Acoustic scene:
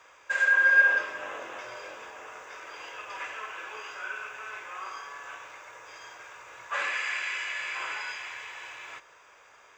subway